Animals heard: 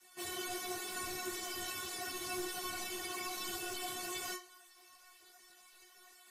Golden-crowned Kinglet